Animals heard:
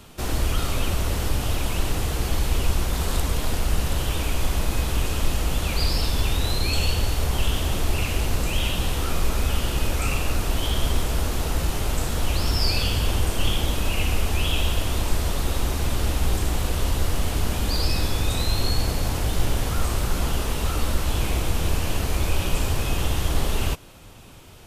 Eastern Wood pewee, Red-eyed Vireo, Scarlet Tanager